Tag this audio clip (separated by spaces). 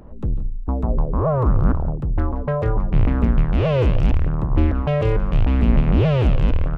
90-bpm techno